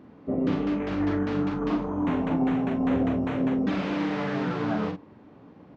Relaxing Dubstep music
Its not that much like dubstep, but it's pretty relaxing depending on your music taste. use it for anything you need!
ambient, dub-step, dubstep, music, new-age, relax, reverb, song, sound